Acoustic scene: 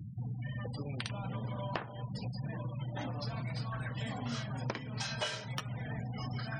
restaurant